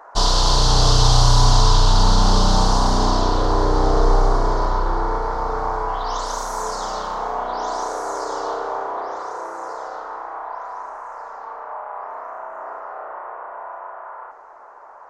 LAYERS 007 - Overtone Forest - B1
LAYERS 007 - Overtone Forest is an extensive multisample package containing 97 samples covering C0 till C8. The key name is included in the sample name. The sound of Overtone Forest is already in the name: an ambient drone pad with some interesting overtones and harmonies that can be played as a PAD sound in your favourite sampler. It was created using NI Kontakt 3 as well as some soft synths (Karma Synth, Discovey Pro, D'cota) within Cubase and a lot of convolution (Voxengo's Pristine Space is my favourite).
artificial, soundscape, pad, multisample, drone